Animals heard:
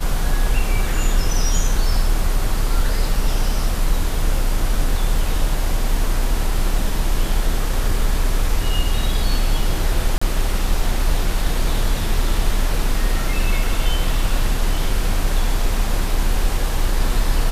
Brown Creeper, Hermit Thrush, Northern Parula, Ovenbird